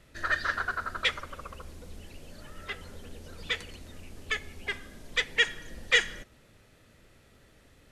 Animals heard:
Erckel's Francolin